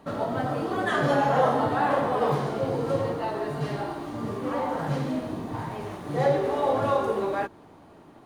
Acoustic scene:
crowded indoor